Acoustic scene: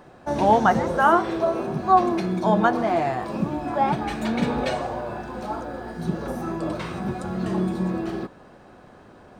restaurant